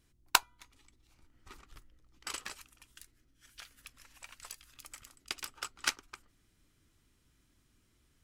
Cassette Player and Tape Fiddling
door, recorder, fiddling, button, tape, cassette, eject, player